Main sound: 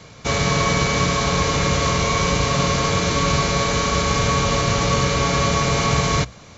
pump